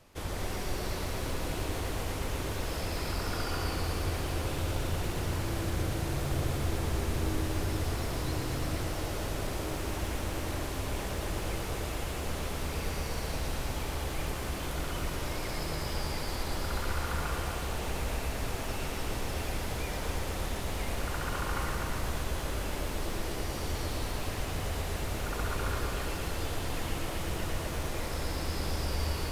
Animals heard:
American Robin, Common Raven, Hermit Warbler, Orange-crowned Warbler